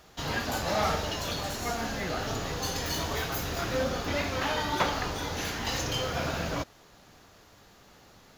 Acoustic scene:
crowded indoor